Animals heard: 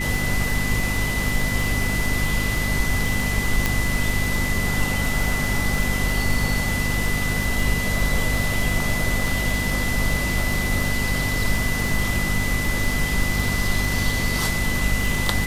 Black-throated Green Warbler, Hermit Thrush, Ovenbird